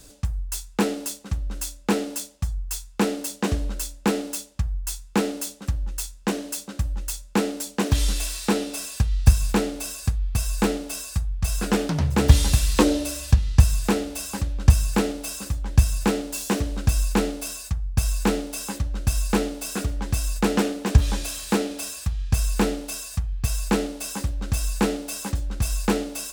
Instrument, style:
drum kit, jazz